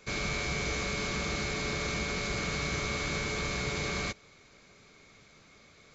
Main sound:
pump